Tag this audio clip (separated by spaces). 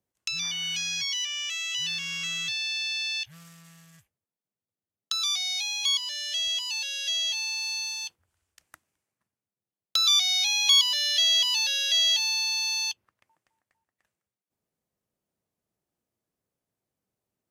8210 cellphone mobile mobilephone nokia ringtone